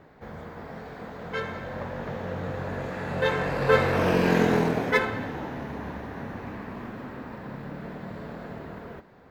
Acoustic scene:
residential area